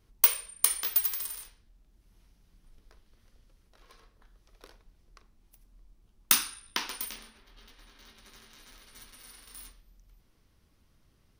dropping a quarter on wooden floor
currency, metal, change